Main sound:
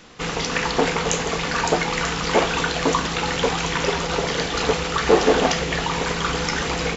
pump